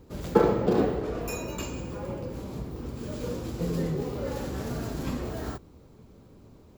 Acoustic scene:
cafe